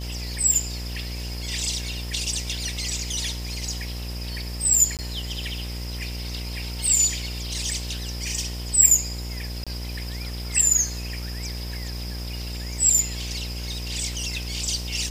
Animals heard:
Southern Black-Flycatcher, White-browed Sparrow-Weaver